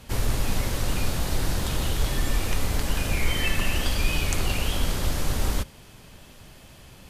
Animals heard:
Red-eyed Vireo, Rose-breasted Grosbeak, Wood Thrush